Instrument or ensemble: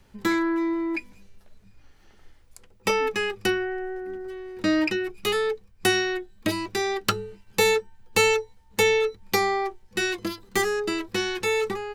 acoustic guitar